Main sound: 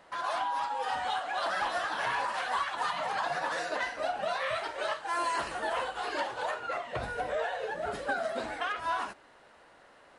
laughter